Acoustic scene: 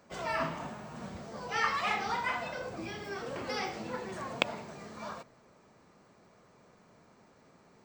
park